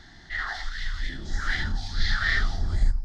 Horror SFX 6
Another one
Recorded with an INSIGNIA Microphone by crumpling a wrapper by it and editing with Audacity
effects, horror, whispers